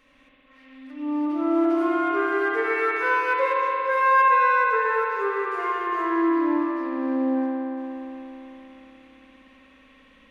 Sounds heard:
wind instrument and woodwind instrument, musical instrument, music